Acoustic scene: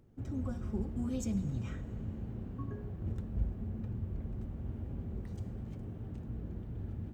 car